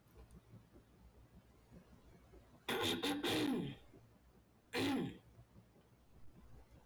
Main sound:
throat clearing